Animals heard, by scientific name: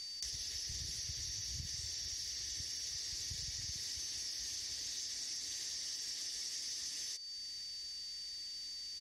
Thopha saccata